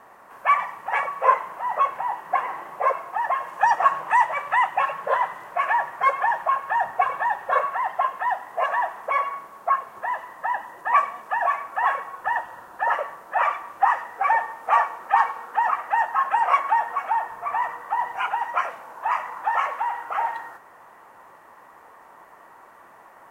distant-dogs-barking-sound-effect
asdadads, asdads